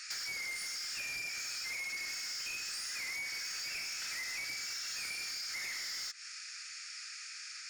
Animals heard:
Hauxwell's Thrush, unidentified bird